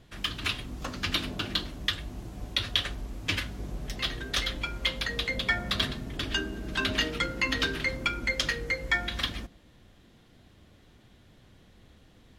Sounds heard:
keyboard typing, phone ringing